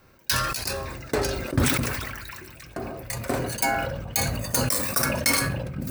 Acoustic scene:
kitchen